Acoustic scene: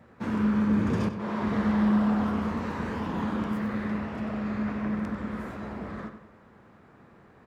residential area